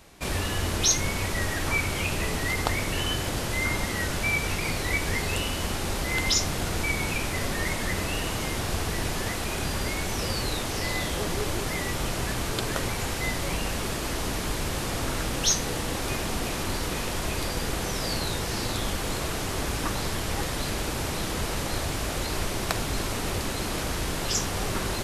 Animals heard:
Yellow-backed Oriole, unidentified bird